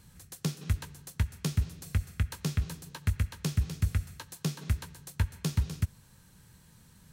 A TR 707 drumloop with FX reverb, 80's like, 120 Bpm